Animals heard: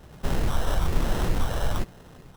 American Robin